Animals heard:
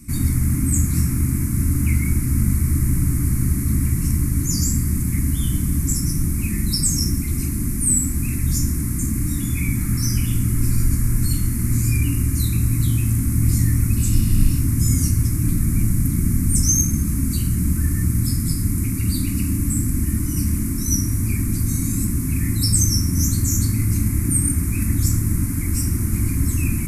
Gray Catbird, Red-winged Blackbird